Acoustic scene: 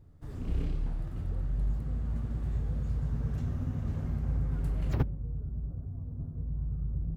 bus